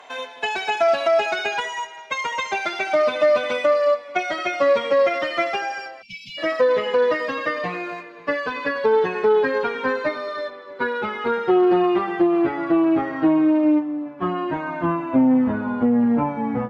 This is a techno-esc sample I created using FL Studio 12.